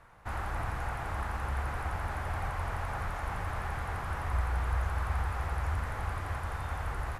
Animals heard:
Blue Jay